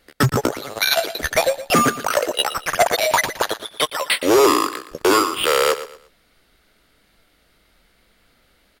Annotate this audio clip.
PUKE THE WORD ZAP. one of a series of samples of a circuit bent Speak N Spell.
bent, spell, lo-fi, glitch, circuit, circuitbent, lofi, speak